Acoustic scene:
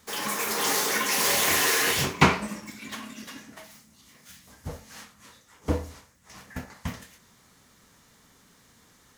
restroom